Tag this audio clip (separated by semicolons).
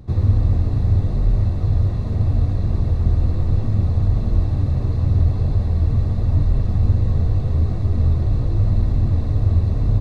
atmosphere; engineroom; background